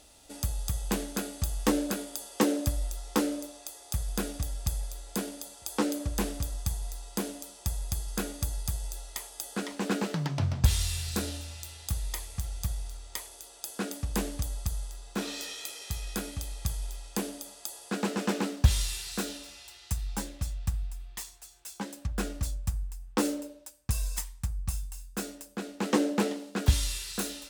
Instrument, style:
drum kit, rock